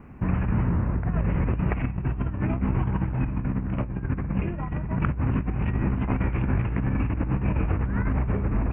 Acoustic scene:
park